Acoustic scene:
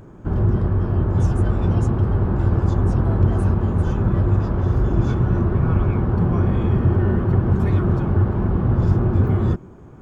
car